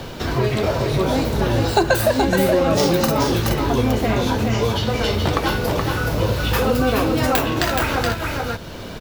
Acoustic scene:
restaurant